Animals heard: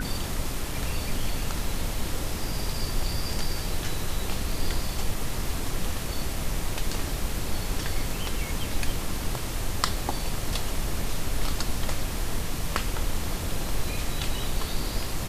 Black-throated Blue Warbler, Blue Jay, Dark-eyed Junco, Swainson's Thrush